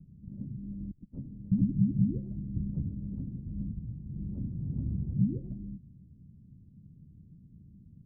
LoopSet 02.05-Busy Rhythm
Well... Throw everything in including the kitchen sink.
I already had a fridge sound on the previous one. SO now I added a processed washing-machine sound. Which I stretched to fit the tempo and then processed further using overdrive and rate-reduction effects.
Sounds used: